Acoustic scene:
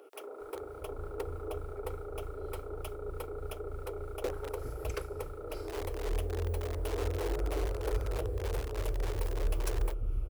car